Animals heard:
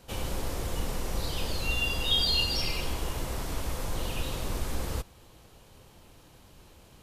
Hermit Thrush, Red-eyed Vireo